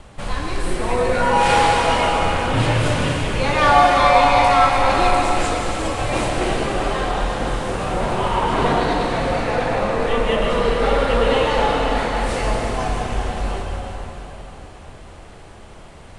01. Preparando cajas para el pescado en lonja 17.00
Ambient recorded before a fish auction at the fish market of Gandia. You can hear fishermen talking and working. Also the electronic bids are being tested.
box-movements, electronic-bids, people, water, Working-ambient